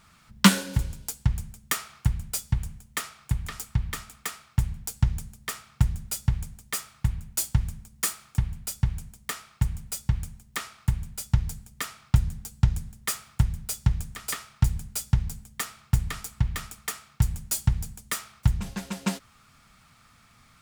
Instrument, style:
drum kit, latin